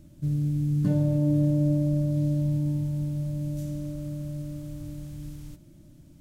acoustic guitar in tunnel
Acoustic guitar, Drop-D tuning, recorded at end of unfinished tunnel in Stumphouse Mountain, Oconee County South Carolina. Listen for the water drops.
Tunnel is cut in granite. The mountain may have defeated the railroad butleft an incredible echo chamber, a 13 foot high, 12 foot wide natural reverb hall 1600 feet long!
Core Sound omni mini-mics, Sony RZ90 as preamp, Fostex FR2-LE. Apologies for the high noise floor. I plan to goback and record more with the NT4, other mics.